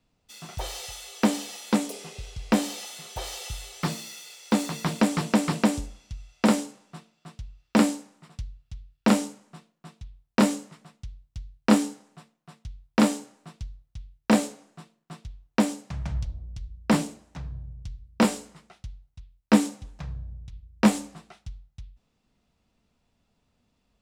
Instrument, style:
drum kit, funk